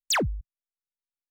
Flashcore kick 2
flashcore, flash, core, kick